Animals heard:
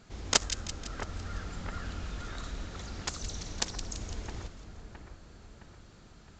American Crow, Eastern Wood-Pewee